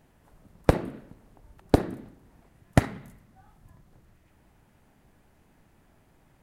carpet-beating
To beat dust out of a carpet.
beat, beater, carpets